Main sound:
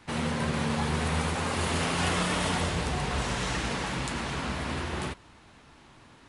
bus